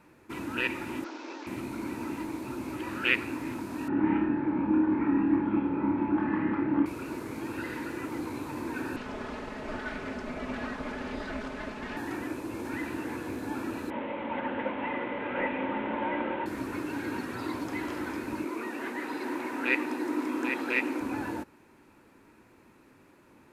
Recorded January 23rd, 2011, just after sunset.